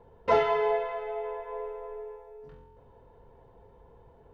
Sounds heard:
piano, keyboard (musical), musical instrument, music